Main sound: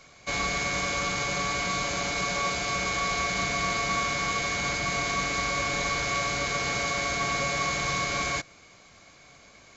pump